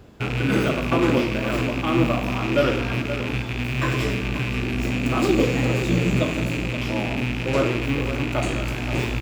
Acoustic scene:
cafe